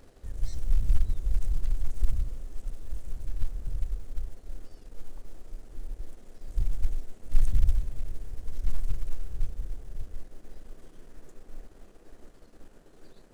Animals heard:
Hawaii Amakihi